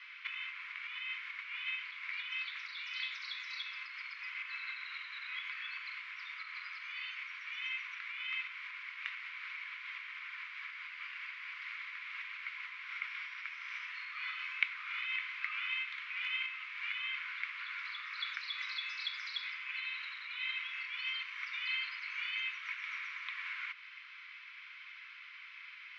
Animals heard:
American Crow, Black-throated Green Warbler, Ovenbird, Red-breasted Nuthatch, Winter Wren